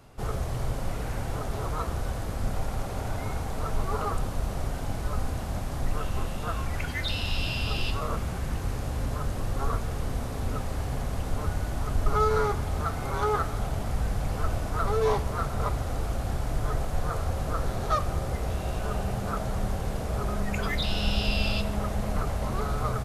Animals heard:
Canada Goose, Red-winged Blackbird